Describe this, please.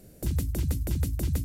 STEREO HORSE
fx, loop